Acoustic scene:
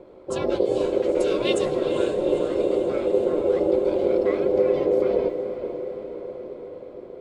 car